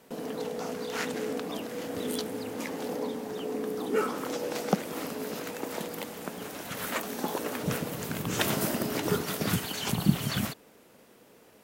Mysound gwaetoy bird&dog
Recordings made on a sound walk near Lake Geneva
Switzerland, nature, TCR